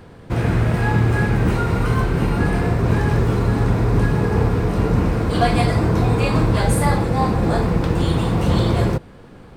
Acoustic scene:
subway